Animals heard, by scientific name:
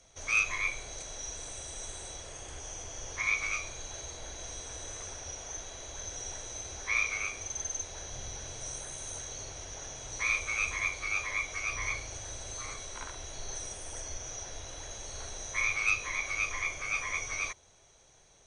Boana albomarginata, Phyllomedusa distincta